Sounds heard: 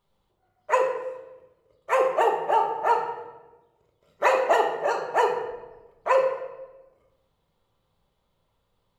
bark, dog, domestic animals and pets, animal